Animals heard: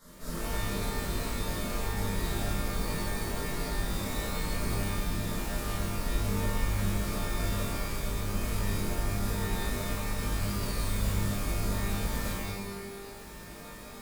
Black-throated Green Warbler, Eastern Wood pewee, Ovenbird, Red-eyed Vireo, Winter Wren